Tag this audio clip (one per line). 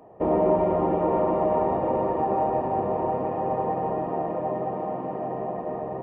ambient
artificial
divine
dreamy
drone
evolving
multisample
pad
smooth
soundscape